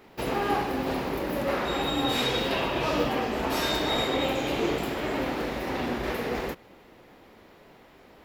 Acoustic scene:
subway station